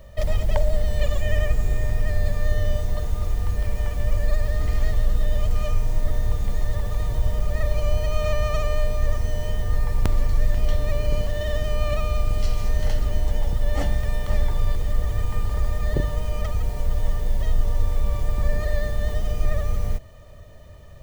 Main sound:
mosquito